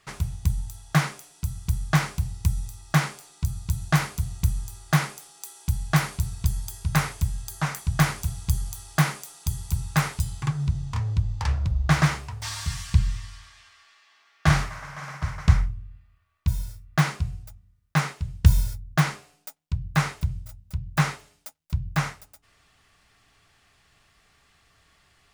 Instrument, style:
drum kit, rock